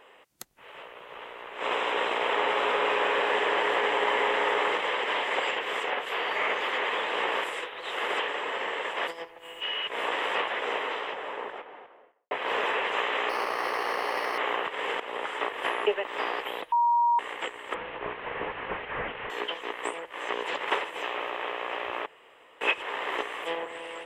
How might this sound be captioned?
Tuning AM on a cheap radio.